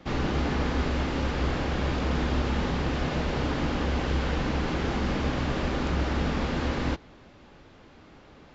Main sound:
fan